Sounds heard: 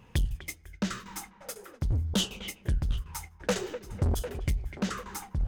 drum kit, percussion, musical instrument, music